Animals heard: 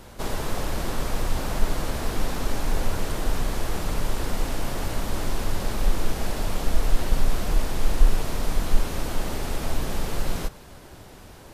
Ovenbird